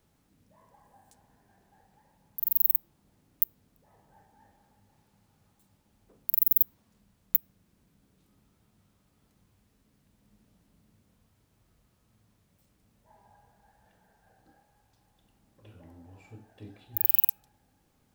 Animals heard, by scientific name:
Ancistrura nigrovittata